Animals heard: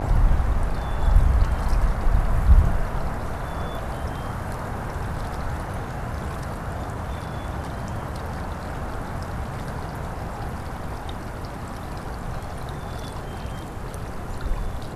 Black-capped Chickadee